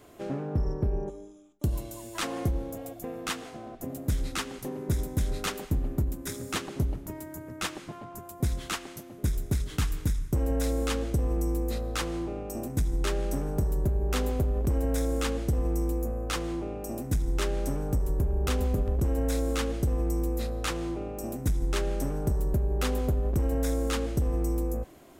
Stars and Fields prod by flames360
this is a beat i made with some melodies i found from here ! enjoy .
guitar, music, instrumental, melody, song